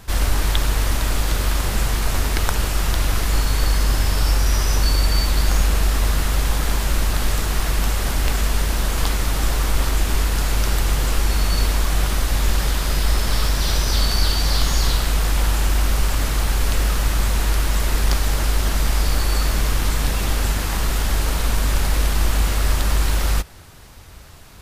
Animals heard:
Black-throated Green Warbler, Ovenbird